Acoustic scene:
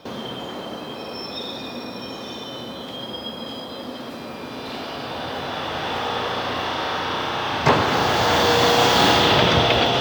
subway station